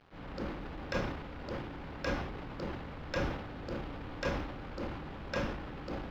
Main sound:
valve